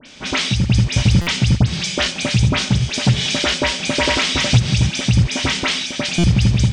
amen break mashed 164bpm
4 bars of sliced and then altered amen break from my unreleased tune.
break, amen